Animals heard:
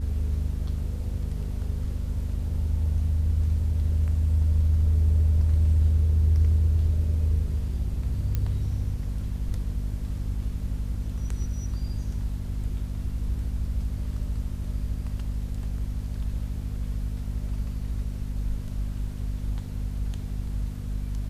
Black-throated Green Warbler